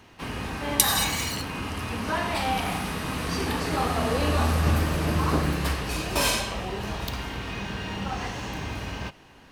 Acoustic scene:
restaurant